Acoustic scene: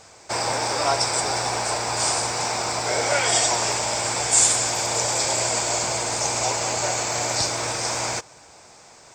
street